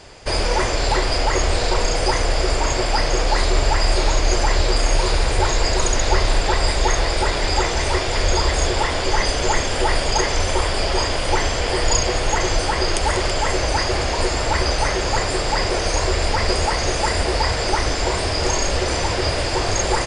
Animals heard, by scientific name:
Boana faber, Leptodactylus notoaktites